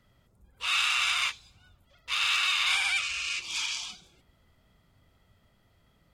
Corellas screech multiple
Multiple Australian Corella birds screeching together
Australian, Australia, screech, Corella, bird, field-recording, birdcall